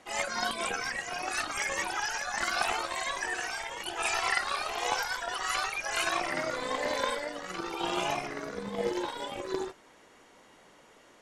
This is a mangled manipulation of one of my weird vocal noises on here called retarda something.